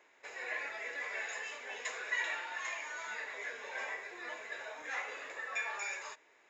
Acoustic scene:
crowded indoor